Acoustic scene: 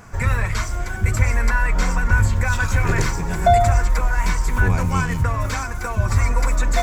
car